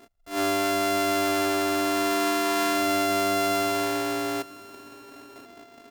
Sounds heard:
wind instrument and woodwind instrument, musical instrument, music